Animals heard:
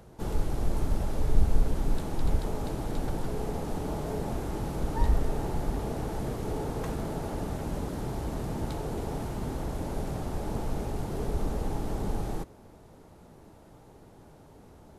Canada Goose